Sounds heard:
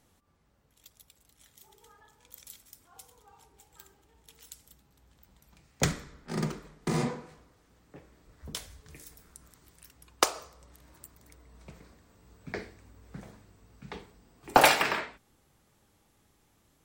footsteps, keychain, light switch